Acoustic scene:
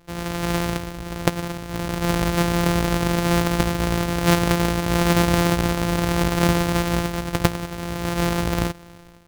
park